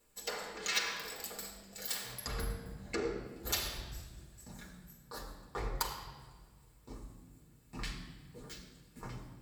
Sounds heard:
door open close, footsteps, keychain, light switch